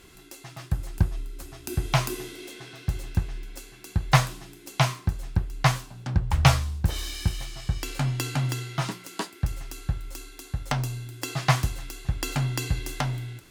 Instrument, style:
drum kit, afrocuban